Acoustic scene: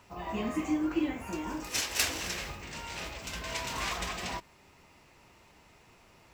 crowded indoor